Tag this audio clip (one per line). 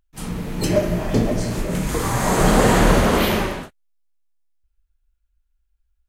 arrive
building
close
lift
machine
move
open